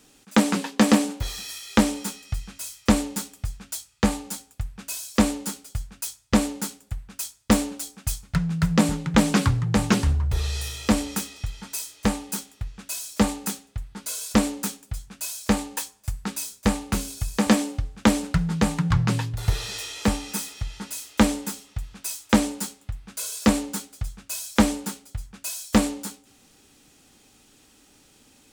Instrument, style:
drum kit, soul